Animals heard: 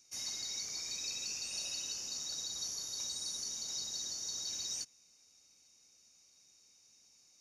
Buff-breasted Wren, Gray-fronted Dove, Paradise Tanager, Striped Woodcreeper